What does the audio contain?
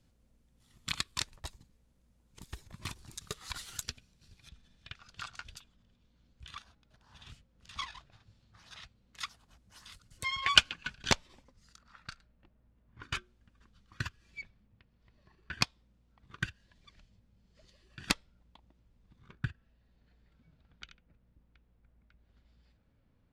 Cassette tape handling / creaky hinge of cassette tape case / fingers taping on plastic / shaking tape
Recorded with Zoom H6N + Rode NTG2
cassette, cassette-tape, tape